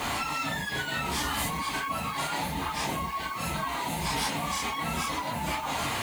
A traditional band playing in Lamas, Peru
band, drums, flute, Lamas, Peru, tradition